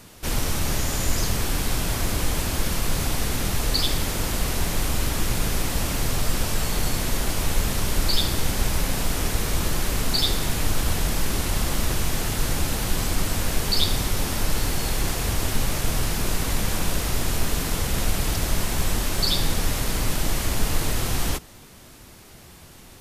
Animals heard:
Black-throated Green Warbler, Golden-crowned Kinglet, Northern Parula, Yellow-bellied Flycatcher